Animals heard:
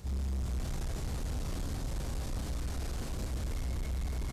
Pileated Woodpecker